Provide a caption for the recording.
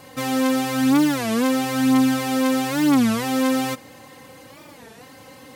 Synth Orchestra 3
This was made the same way as "Synth Orchestra 1" and "Synth Orchestra 2". (aka. combing a bunch of synth samples together.
synth-lead, electronic, synthesizer-lead, saw-wave, analog, sawtooth, synthesizer, synth-pad